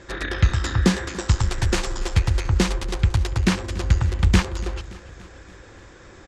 138 bpm drum loop
dnb, drillnbass, drum, drumandbass, drumnbass, drums